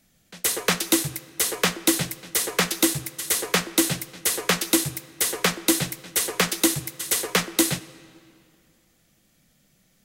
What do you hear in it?
House hihats loop.